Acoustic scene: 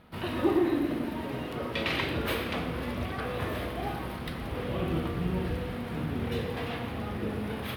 restaurant